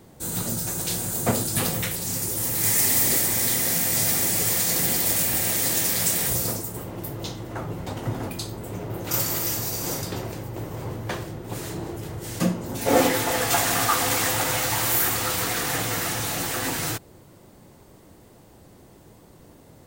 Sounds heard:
running water, toilet flushing